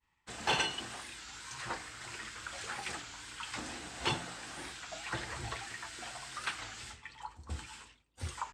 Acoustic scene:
kitchen